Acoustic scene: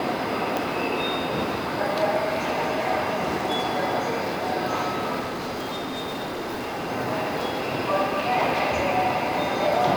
subway station